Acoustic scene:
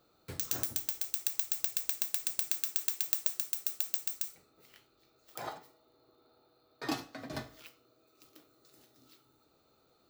kitchen